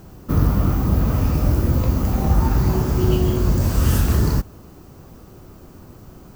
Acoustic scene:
residential area